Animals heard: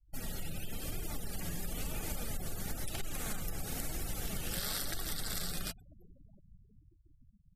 Red-eyed Vireo